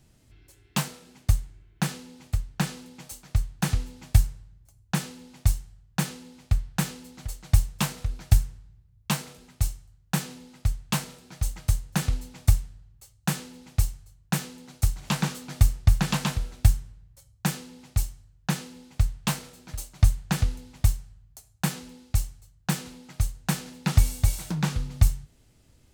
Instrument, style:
drum kit, funk